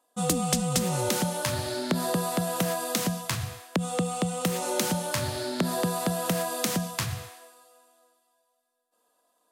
Cinematic 80s Beat
80s Dance Pop
130bpm Key D
Vocal Synth Drums
8 seconds
Cinematic
Not required but if you use this in a project I would love to know! Please send me a link.
vocal-synth, cinematic, 80s